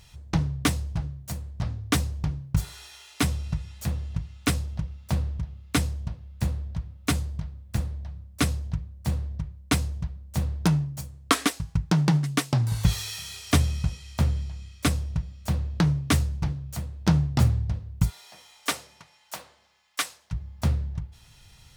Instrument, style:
drum kit, rock